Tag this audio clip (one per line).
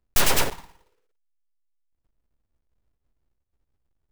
mettalic
zap